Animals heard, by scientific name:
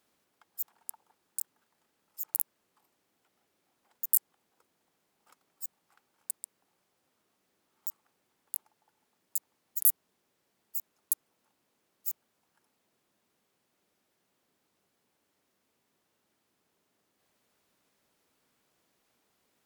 Sorapagus catalaunicus